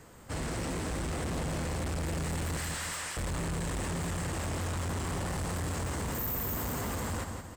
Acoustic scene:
street